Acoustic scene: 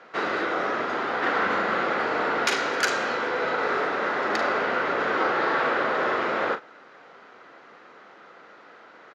crowded indoor